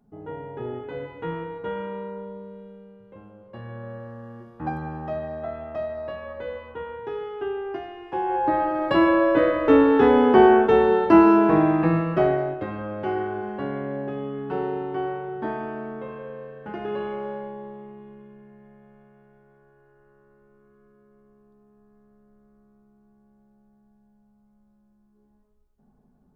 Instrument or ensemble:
solo piano